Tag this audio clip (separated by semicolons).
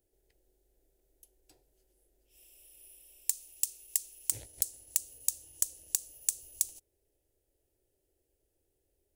cooking; kitchen; domestic-sounds